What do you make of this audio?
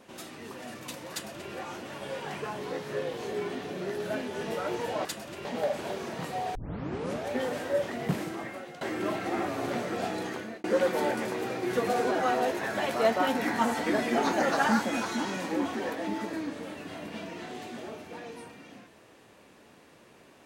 Tokyo - Mall 2
Generic Tokyo shopping mall atmos. Voices, background noise, various sounds coming from shops as I pass etc. Recorded in May 2008 using a Zoom H4. Unprocessed apart from a low frequency cut.
zoom, background, tokyo, ambience, shopping, mall, field-recording, japan, atmos, voice, h4